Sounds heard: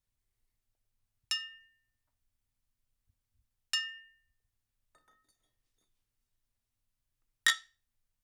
chink and clink, glass